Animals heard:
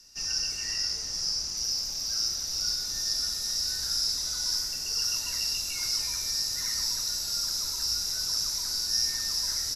Amazonian Motmot, Hauxwell's Thrush, Little Tinamou, Thrush-like Wren, White-throated Toucan